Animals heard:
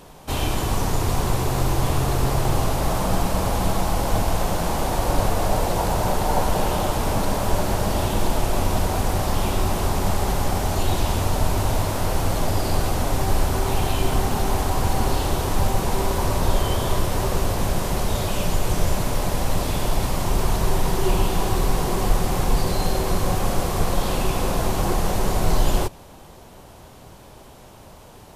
Blackburnian Warbler, Broad-winged Hawk, Eastern Wood pewee, Red-eyed Vireo